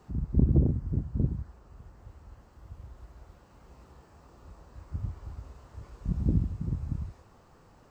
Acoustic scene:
residential area